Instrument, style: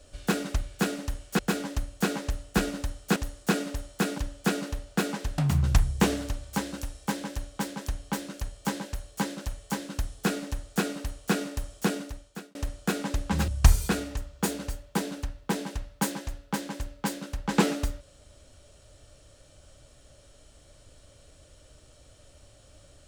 drum kit, country